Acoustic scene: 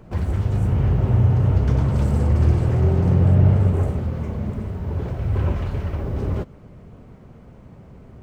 bus